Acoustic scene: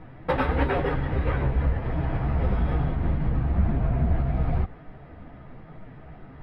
car